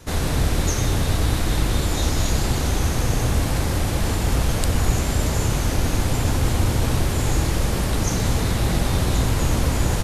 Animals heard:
Black-capped Chickadee, Cedar Waxwing